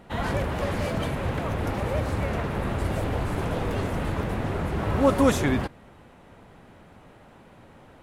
I made this recording of ambient backgroud noise directly beneath the Eiffel Tower. The shape of the Eiffel Tower creates a unique acoustic environment in the vicinity of the tower, especially beneath it. You can hear a much higher level of background noise than you would hear in an open area, and the noise is unusual.
The tower is made of thin pieces of iron arranged into a complex and very large lattice, which reflects and slices and dices sound in a unique way. Thus you have a high level of very even and unidentifiable background noise as noises from the ground and the platform get bounced around and distorted by the structure of the tower.
This recording was made from the ground, with microphones pointed straight upwards about 2 meters off the ground. Noises from the ground travel upwards and bounce around the inside of the tower, then drift back down. There are noises in the tower itself as well, such as elevator motors and people on the platforms.
field-recording, eiffel, paris, eiffel-tower, france, ambiance, background